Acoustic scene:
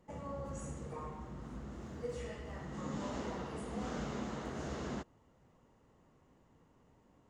subway station